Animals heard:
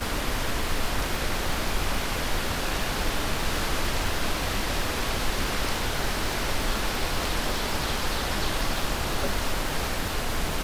Ovenbird